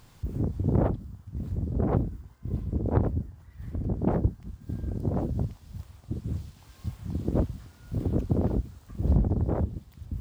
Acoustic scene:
park